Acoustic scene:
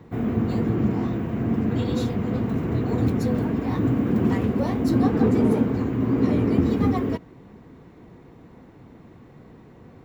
subway